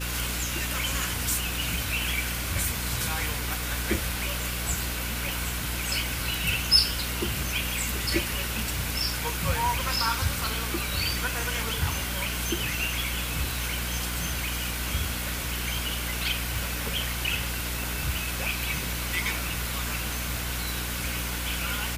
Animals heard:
Little Bee-eater